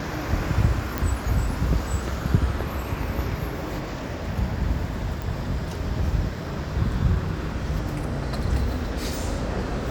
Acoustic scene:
residential area